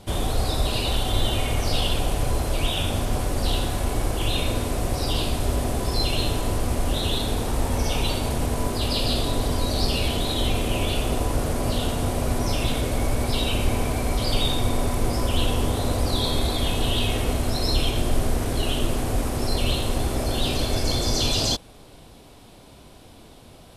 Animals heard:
Ovenbird, Red-eyed Vireo, Veery